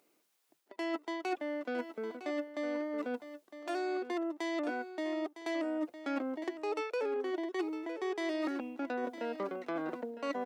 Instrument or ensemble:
acoustic guitar